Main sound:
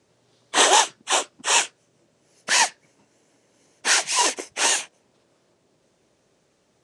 sniff